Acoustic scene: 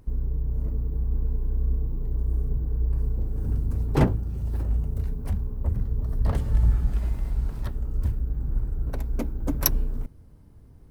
car